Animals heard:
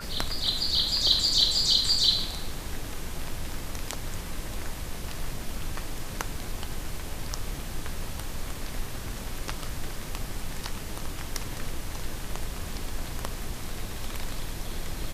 Ovenbird